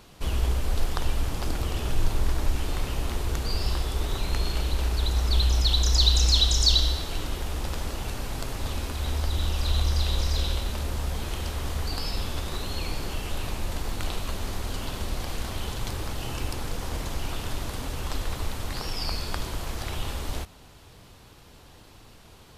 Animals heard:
Eastern Wood pewee, Ovenbird, Red-eyed Vireo